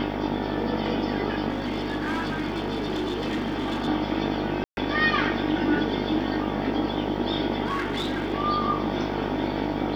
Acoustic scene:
park